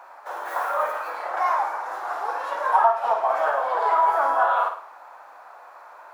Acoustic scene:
crowded indoor